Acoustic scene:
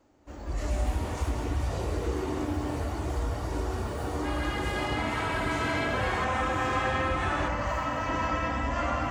subway station